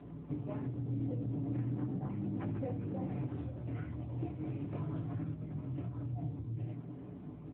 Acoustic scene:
car